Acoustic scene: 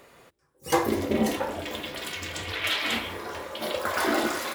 restroom